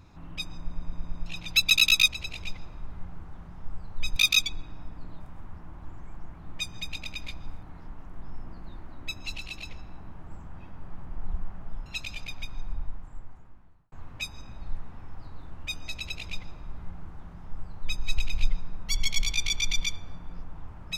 Masked Lapwing #1
Two adult Masked Lapwings protecting their chick hidden in the grass. Recorded on a Marantz PMD 661, 25 August 2021, with a Rode NT4.